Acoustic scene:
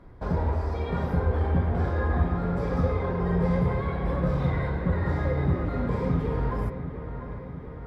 crowded indoor